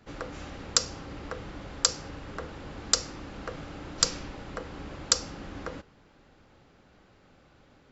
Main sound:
valve